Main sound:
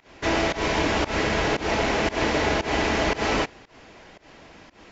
fan